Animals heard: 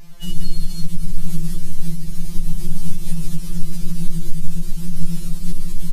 Hermit Thrush